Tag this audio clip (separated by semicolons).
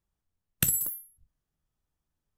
drop; falling; buy; move; coins; pay; finance; metal; payment; shop; coin; ding; money; dropping